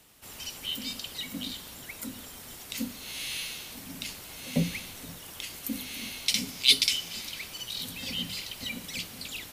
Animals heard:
Fork-tailed Drongo, Slate-colored Boubou, White-browed Sparrow-Weaver